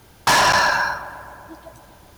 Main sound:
sigh